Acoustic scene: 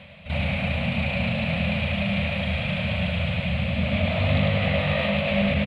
street